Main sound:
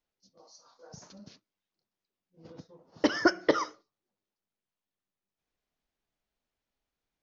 cough